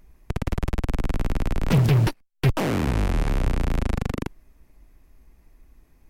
Recorded from a simple battery toy, were the pitch resistor is replaced by a kiwi!
From an Emmanuel Rébus idea, with Antoine Bonnet.